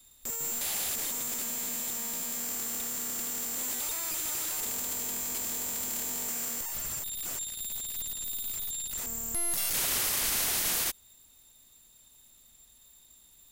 Raw import of a non-audio binary file made with Audacity in Ubuntu Studio
electronic, random, harsh, binary, computer, file, extreme, raw, glitch, glitchy, noise, distortion, data, glitches, loud, digital